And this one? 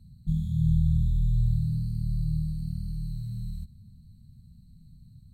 msft vs goog v12
Sonified stock prices of Microsoft competing with Google. Algorithmic composition / sound design sketch. Ominous. Microsoft is the low frequency and Google the higher. This time, daily trading volumes have been used to control signal amplitude
moan, ominous, spectral, sonification, csound